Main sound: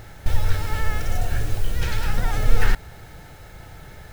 mosquito